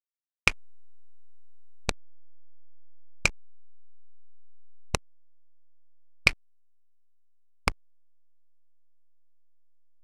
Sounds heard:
hands